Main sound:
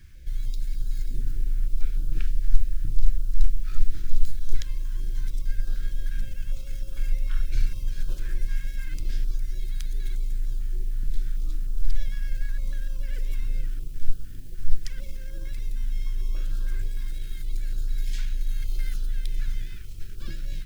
mosquito